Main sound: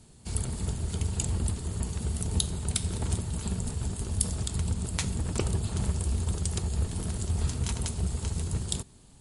fire